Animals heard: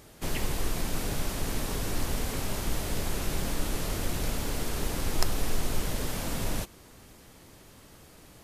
Hermit Thrush